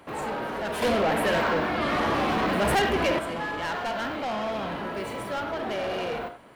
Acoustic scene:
crowded indoor